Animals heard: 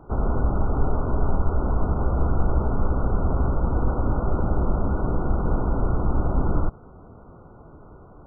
Hermit Thrush, Ovenbird